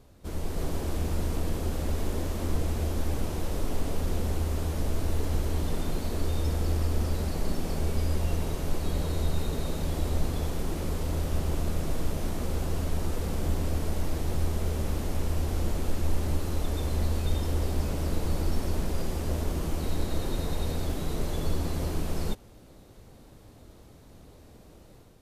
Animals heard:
Hermit Thrush, Winter Wren